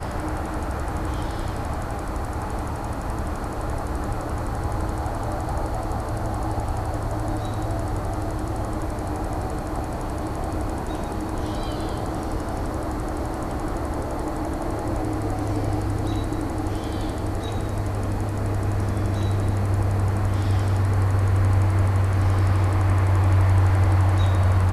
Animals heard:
American Robin, Gray Catbird